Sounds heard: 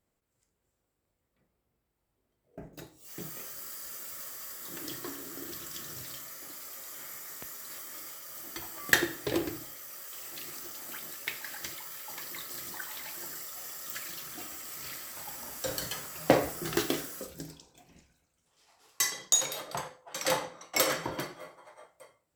cutlery dishes, running water